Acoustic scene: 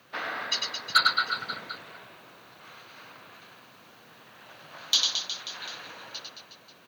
elevator